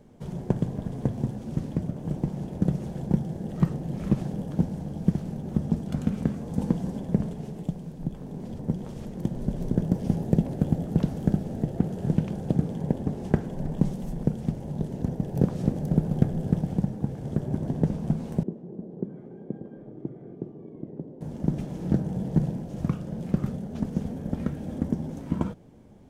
sonido de una maleta de ruedas en movimiento. sound of a suitcase with wheels in movment